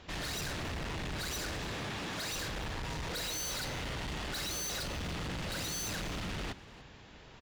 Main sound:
slide rail